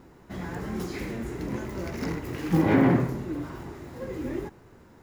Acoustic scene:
cafe